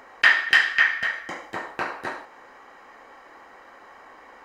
two pieces of wood
impact, wood